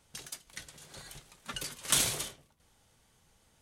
Rummaging through a closet of metal objects
chaotic, clatter, crash, objects